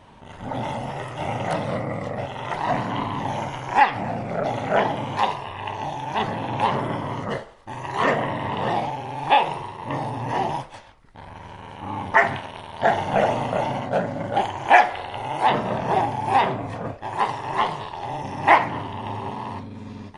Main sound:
dog bark